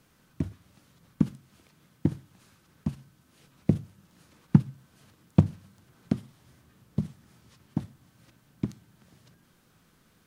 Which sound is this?
Footsteps, Solid Wood Rug, Male Boots, Medium Pace and Scuffs
Footsteps, male boots on solid wood with a rug, at a medium pace and scuffs
man, scuff, wood, foley, male, solid, footsteps